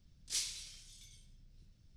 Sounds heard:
shatter, glass